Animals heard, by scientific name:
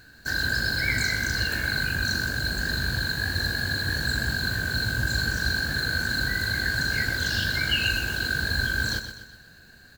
Gryllotalpa gryllotalpa